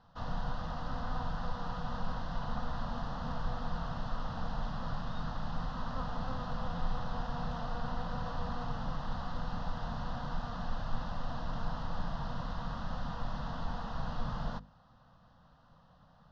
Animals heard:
Hawaii Amakihi